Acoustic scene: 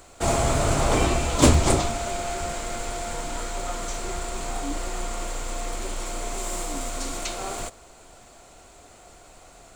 subway